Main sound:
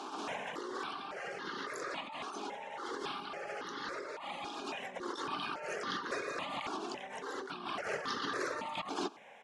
pump